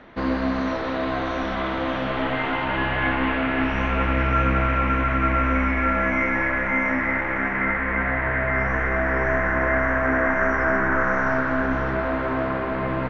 cine background5
made with vst instruments